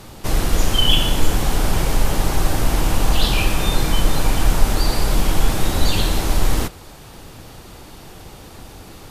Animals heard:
Eastern Wood pewee, Hermit Thrush, Red-eyed Vireo